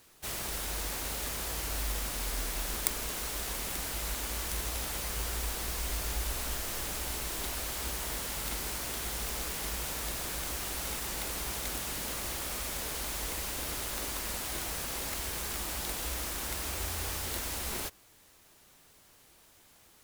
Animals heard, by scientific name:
Omocestus petraeus